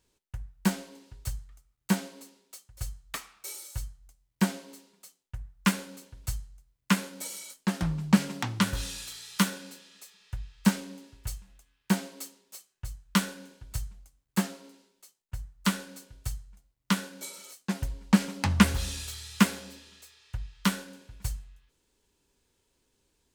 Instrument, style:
drum kit, soul